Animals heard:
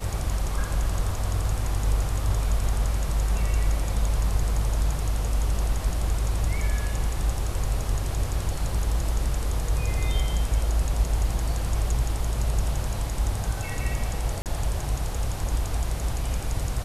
Red-bellied Woodpecker, Wood Thrush